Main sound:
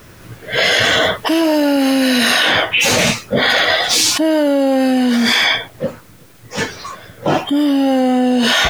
sigh